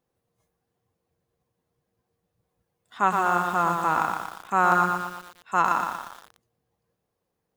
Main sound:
laughter